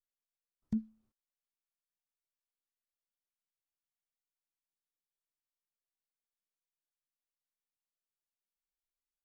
OWI CorkedBottle
cork being pulled out of a bottle
cork, ping, plop, pop, popping